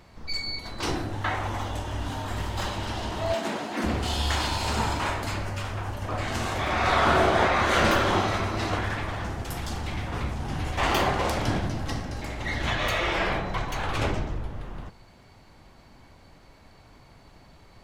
Old Garage Door Closing [Outside]
garage door opening - recorded from outside